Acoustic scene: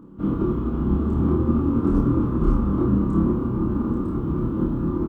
car